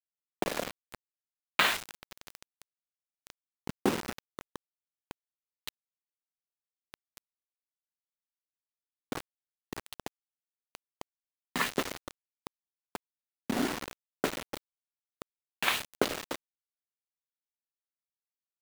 Recorded 11:00 PM. Recorded with an iPhone. Not very loud fireworks. Almost the new year! Just gotta record 11:30 and 12:00. Happy new year everybody!